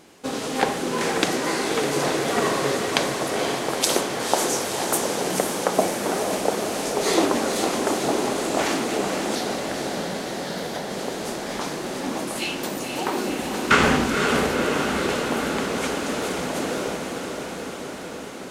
20100404.Brussels.Museum.interior
short take of museum ambiance, with soft talking and footsteps. Recorded inside Royal Museum of Fine Arts, Brussels. Olympus LS10 internal mics
brussels, field-recording, footsteps, museum